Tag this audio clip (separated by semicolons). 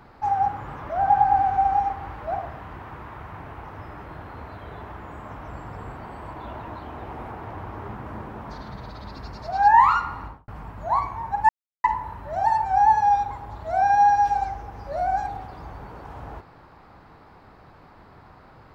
Gibbon; Monkey; Nature; Monkey-Call; White-Cheeked-Gibbon